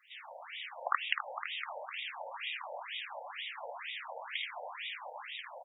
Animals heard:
American Robin, Hermit Thrush